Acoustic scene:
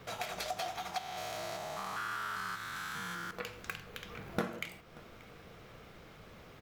restroom